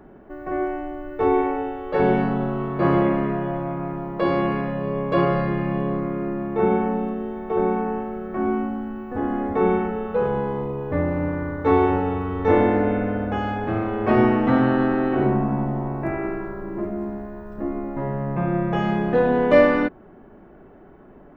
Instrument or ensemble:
solo piano